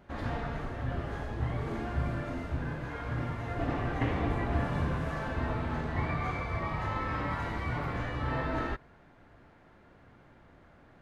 parada nowoorleńska 14.09.2018
14.09.2018: Wrocławska street in the center of Poznan (Poland). So called Neworlean Parade organised on occasion of Ponan Old Jazz Festival.